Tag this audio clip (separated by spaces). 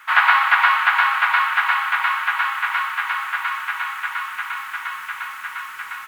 rework resample rat electronic loop pizza multisample melodic wet sample fminor melody 351998 synth steamwhistlelofi lg minor remix